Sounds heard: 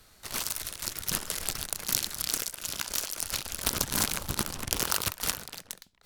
crackle